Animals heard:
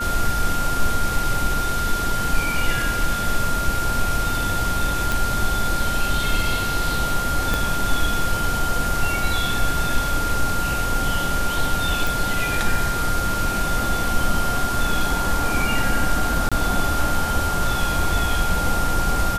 Blue Jay, Ovenbird, Scarlet Tanager, Wood Thrush